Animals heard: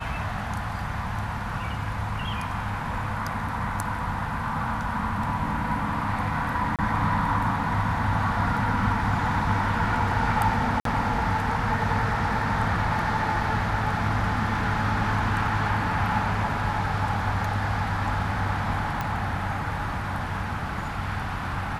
American Robin